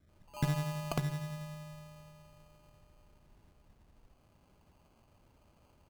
one-shot music box tone, recorded by ZOOM H2, separated and normalized
bell, box